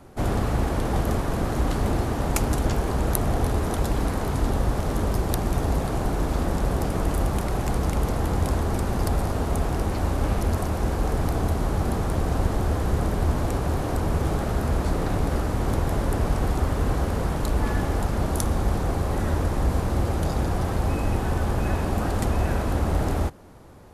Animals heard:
Yellow-bellied Sapsucker